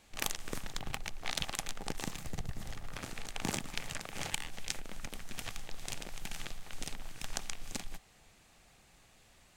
Plastic bag 2. Recorded with Behringer C4 and Focusrite Scarlett 2i2.
bag, crackle, plastic, sound, wrap, wrapping